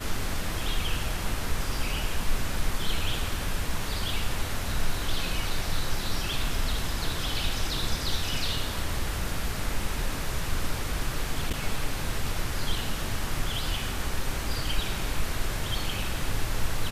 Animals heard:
Ovenbird, Red-eyed Vireo